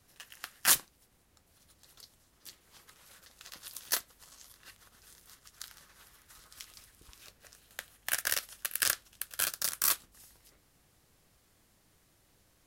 velcro Fastener
Sound of velcroFastener. I tryed record various noises with it. Recorded with Zoom H1 internal mic.
noise, shoes, velcro-Fastener